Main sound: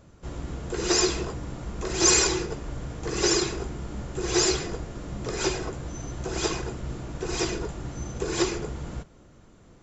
slide rail